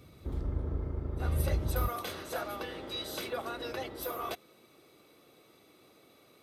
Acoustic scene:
car